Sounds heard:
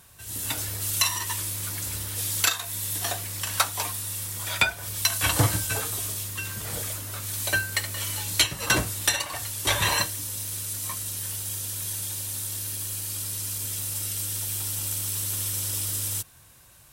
cutlery dishes, microwave, running water